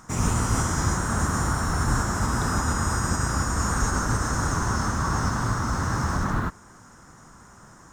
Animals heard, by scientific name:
Neotibicen canicularis